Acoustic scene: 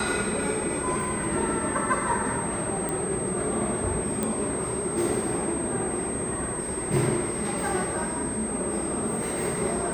restaurant